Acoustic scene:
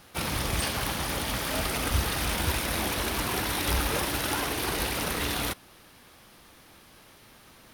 park